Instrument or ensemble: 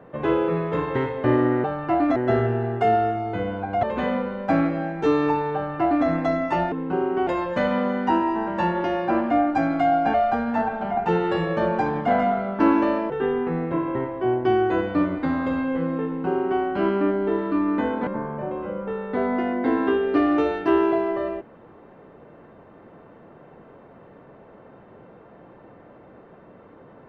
solo piano